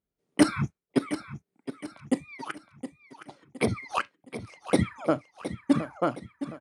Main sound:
cough